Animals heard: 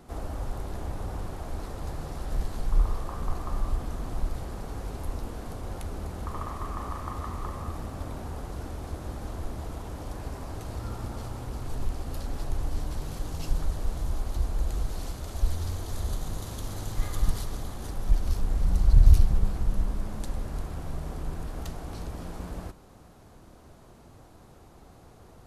Yellow-bellied Sapsucker